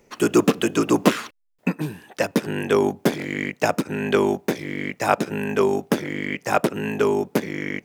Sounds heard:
singing, human voice